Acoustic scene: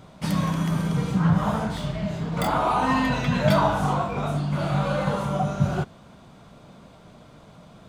cafe